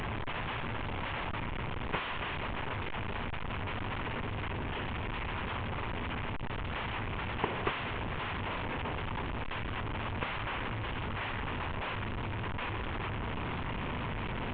Crackeling Fireplace
This is a recording of my stone fireplace burning with a Zoom H4N Pro. I was burning wet, North Carolina Lob-lolly Pine so that I would end up with a nice, consistent popping sound. Great for any fireplace scene when used at various volume levels.
fireplace, fire-place, flames, woodstove, ambience, wood-stove, fire, wood-fire, atmo, soundscape, field-recording, wood, background-sound, sparks, pine, burning, roaring, atmosphere, background, ambient, atmos, crackling, ambiance, crackle, general-noise, flame